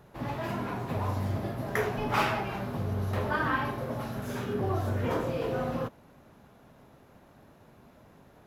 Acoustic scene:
cafe